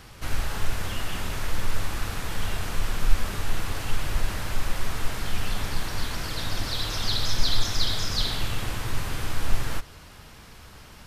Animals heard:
Ovenbird, Red-eyed Vireo